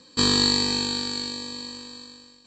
ruler on table+coffee machine(edited)
A rule on a table with a sound of a coffee machine overlayed, edited , recorded with a zoom H6
strange, Edited, machine, table, Ruler, OWI, electric